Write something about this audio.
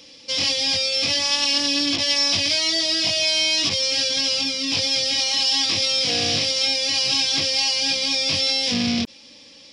THESE ARE STEREO LOOPS THEY COME IN TWO AND THREE PARTS A B C SO LISTEN TO THEM TOGETHER AND YOU MAKE THE CHOICE WEATHER YOU WANT TO USE THEM OR NOT PEACE OUT THE REV.
groove, guitar, hardcore, heavy, loops, metal, rock, rythem, rythum, thrash